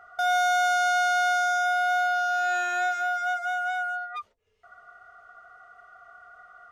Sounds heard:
wind instrument and woodwind instrument, musical instrument, music